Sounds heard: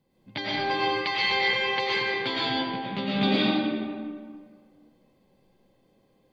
electric guitar, guitar, plucked string instrument, musical instrument, music